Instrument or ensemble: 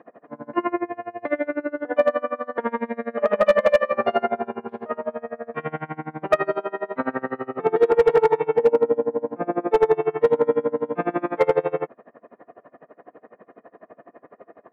solo piano